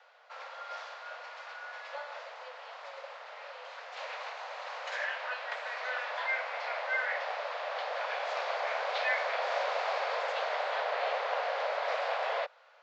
2100 AMB NewYork Subway Station inside
little ambience in OKM binaural from a subway station in new york